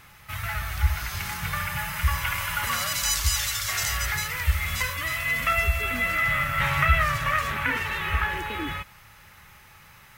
short wave radio noise
Radio noise on short wave. compilation of sounds